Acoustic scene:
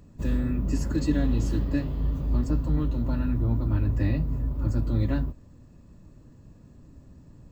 car